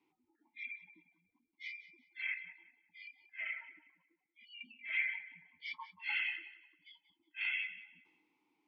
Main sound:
sniff